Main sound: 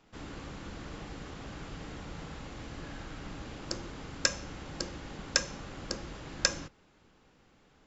valve